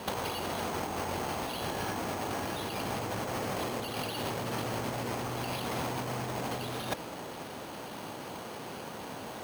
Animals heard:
Eastern Wood pewee, Red-eyed Vireo